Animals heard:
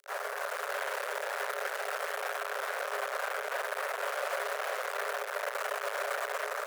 Black-capped Chickadee